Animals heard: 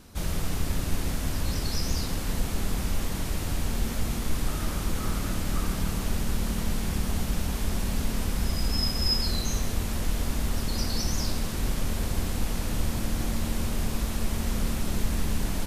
American Crow, Black-throated Green Warbler, Magnolia Warbler